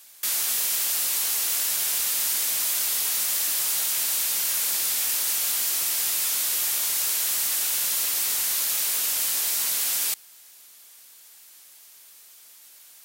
Blue Noise 10 seconds
Radio, Noise, Blue